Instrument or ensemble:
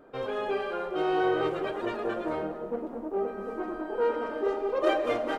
wind octet